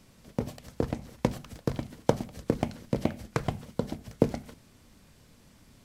ceramic 14c lightshoes run
Running on ceramic tiles: light shoes. Recorded with a ZOOM H2 in a bathroom of a house, normalized with Audacity.
footstep, footsteps, steps